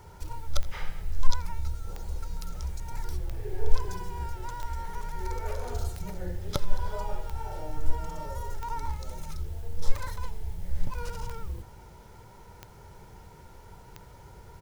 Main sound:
mosquito